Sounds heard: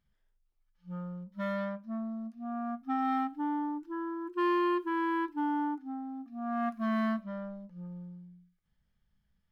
wind instrument and woodwind instrument, musical instrument, music